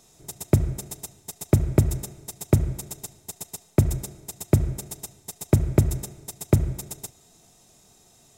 Just a drum loop :) (created with flstudio mobile)
beat, drum, drums, dubstep, loop, synth